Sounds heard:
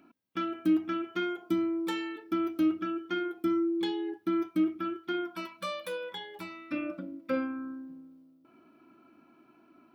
guitar, plucked string instrument, musical instrument, music